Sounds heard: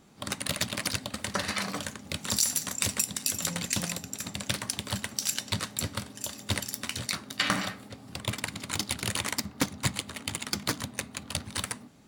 keyboard typing, keychain, phone ringing